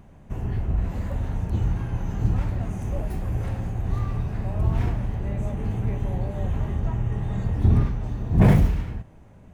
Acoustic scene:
bus